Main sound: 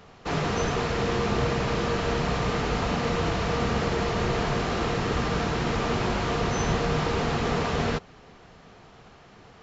fan